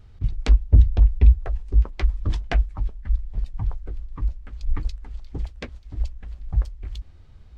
Running on a carpet over wood floor
carpet, fast, floor, footsteps, run, running, shoes, sneakers, steps, wood